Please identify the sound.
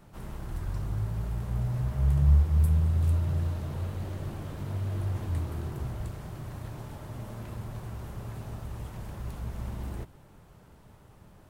Out on the patio recording with a laptop and USB microphone. I missed the damn beep beep backup noise and the compactor door.
garbage, atmosphere, outdoor, patio, truck, field-recording, trash